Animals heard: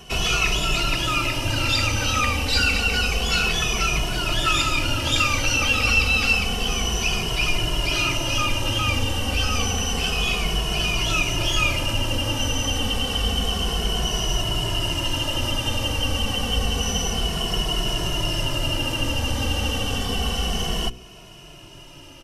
Brown Jay